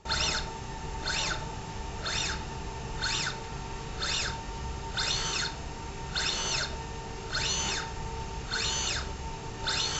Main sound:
slide rail